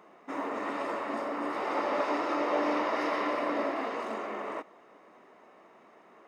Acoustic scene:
street